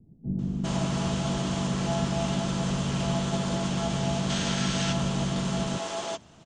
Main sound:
pump